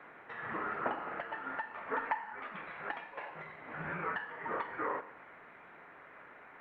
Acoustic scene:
restaurant